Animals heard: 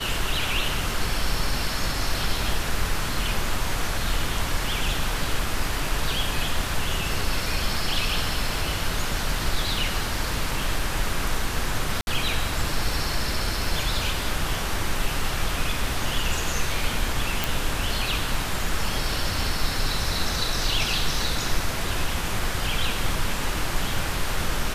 Black-capped Chickadee, Ovenbird, Pine Warbler, Red-eyed Vireo, Scarlet Tanager